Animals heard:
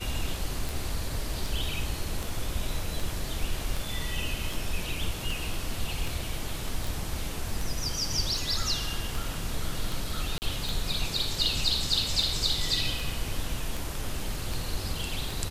Chestnut-sided Warbler, Eastern Wood pewee, Ovenbird, Pine Warbler, Red-eyed Vireo, Wood Thrush